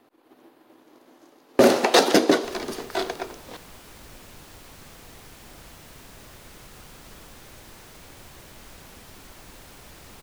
snd box smash stuck
Sound of a box being smashed into